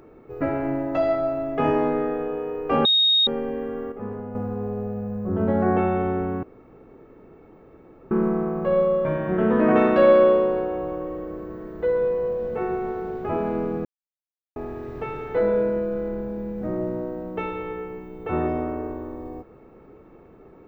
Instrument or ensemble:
solo piano